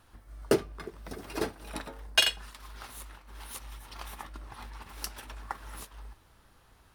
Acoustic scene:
kitchen